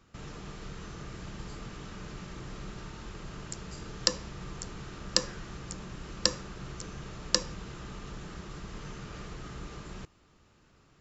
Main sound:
valve